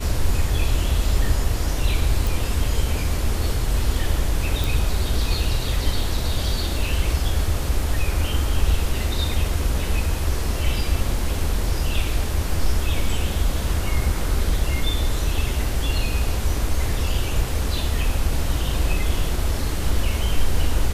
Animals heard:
Ovenbird, Red-eyed Vireo